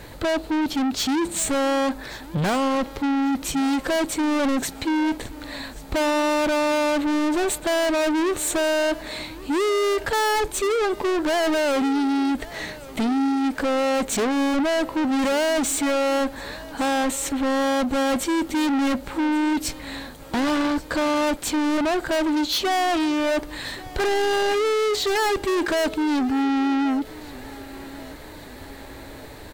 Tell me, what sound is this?
Mama`s songs
ukraine, song, mama